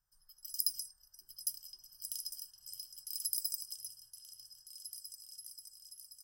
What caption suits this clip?
made with a small ell. may be useful as a feedback sound
beep, ding, feedback-sound